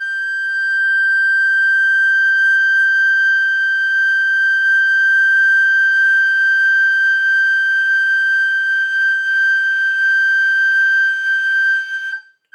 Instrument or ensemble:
baroque soprano recorder